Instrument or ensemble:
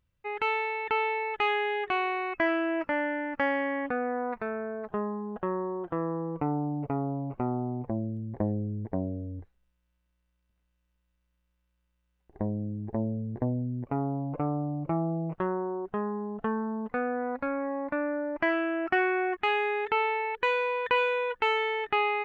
electric guitar